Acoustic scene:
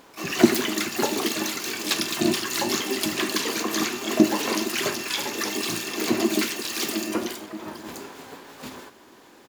restroom